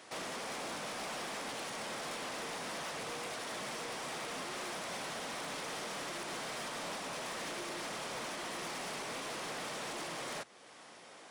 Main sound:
rain